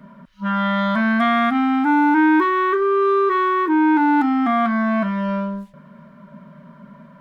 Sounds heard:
wind instrument and woodwind instrument, musical instrument, music